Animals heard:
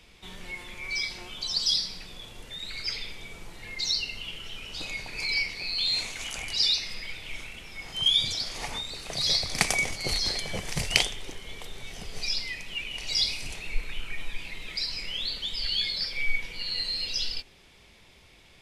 Apapane, Hawaii Akepa, Hawaii Creeper, Iiwi, Omao, Red-billed Leiothrix